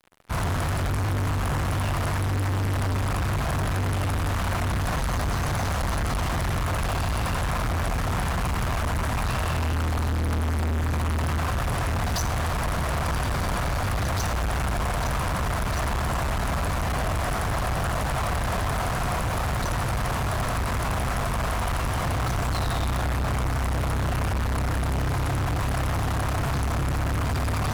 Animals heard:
American Robin, Red-winged Blackbird, Swamp Sparrow